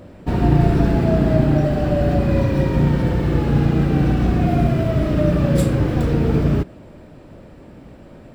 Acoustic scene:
subway